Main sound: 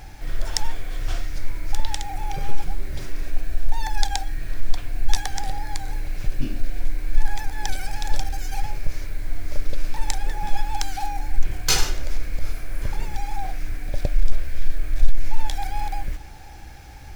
mosquito